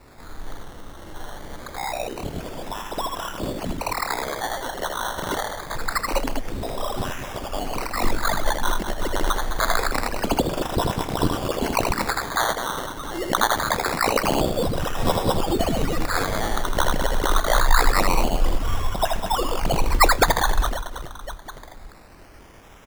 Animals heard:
Erckel's Francolin, Eurasian Skylark